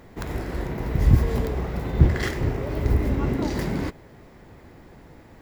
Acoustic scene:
residential area